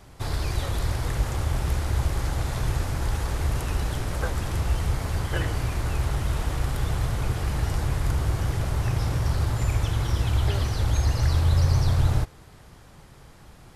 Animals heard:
Common Yellowthroat, Gray Catbird, Song Sparrow